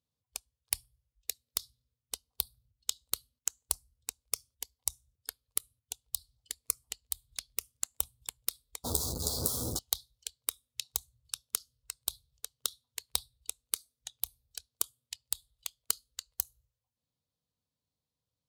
Clicking a Pen
Mus152, Pen